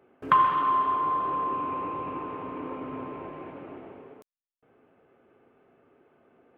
glockenspiel C 1 ambience
I couldn't find any real and free glockenspiel sounds,so I recorded my own on my Sonor G30 glockenspiel with my cell phone...then I manipulated the samples with Cubase.I hope you like them and do whatever you want with them!